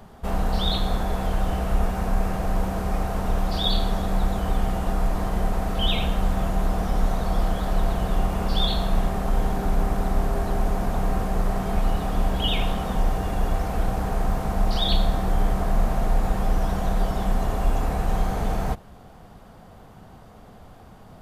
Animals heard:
Blackburnian Warbler, Blue-headed Vireo, Brown Creeper, Hermit Thrush, Purple Finch